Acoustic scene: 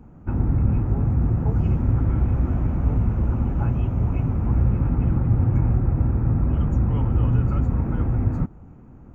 car